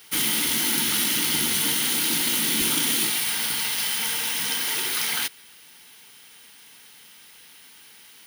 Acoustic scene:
restroom